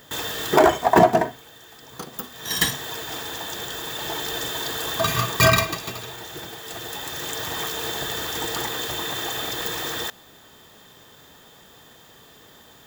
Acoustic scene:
kitchen